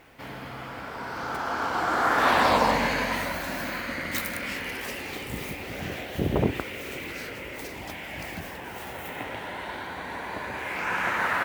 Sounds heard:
car, motor vehicle (road), vehicle